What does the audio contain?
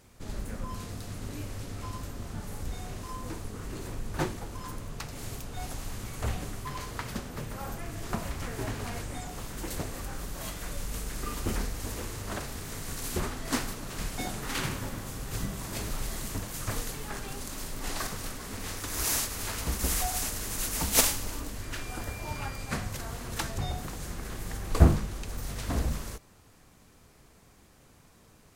cm checkout
Binaural recording made at a South London supermarket, Autumn 2005. Home-made stealth binaural mic/headphones, Sony MZ-R37 Mini-Disc recorder.